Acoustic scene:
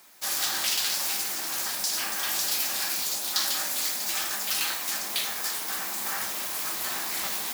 restroom